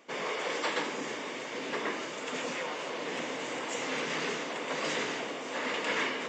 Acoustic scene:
subway